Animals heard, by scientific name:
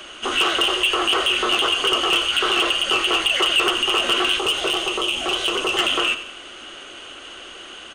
Boana faber, Physalaemus cuvieri, Scinax perereca, Sphaenorhynchus surdus